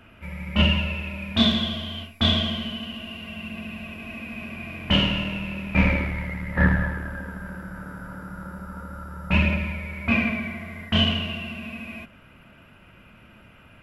hauptteil fx1
harmonies with fx for sampling.
played, an1-x, freehand, yamaha